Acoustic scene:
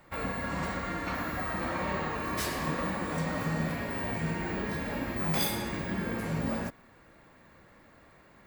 cafe